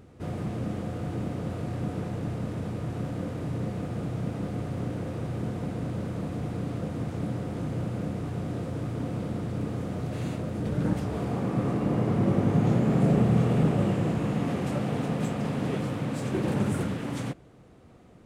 driving with city bus
bus travel, driving in city - bus
Recording: Tascam HD-P2 and BEYERDYNAMIC MCE82;